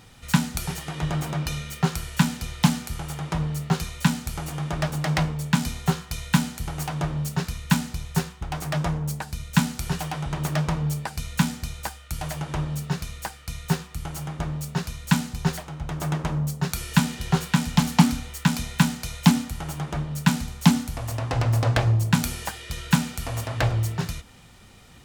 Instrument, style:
drum kit, latin